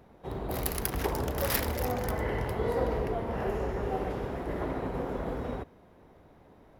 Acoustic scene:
subway station